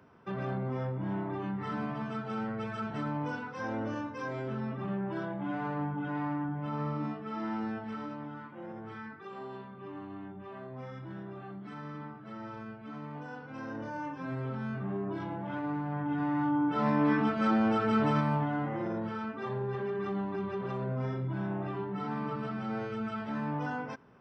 Pirate band performs "Drunken Sailor"
Amateurish and tipsy trio of pirates perfom "Drunken Sailor". Musical atmosphere for pirate ships, pirate bars...
accordion, ambience, band, cello, deck, drunken, music, pirate, pirates, sailor, ship, strings